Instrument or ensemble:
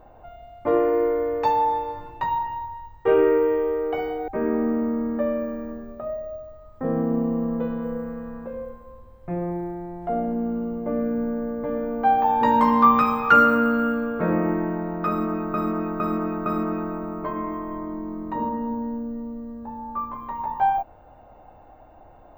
solo piano